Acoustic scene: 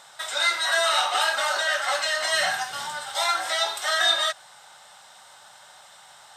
crowded indoor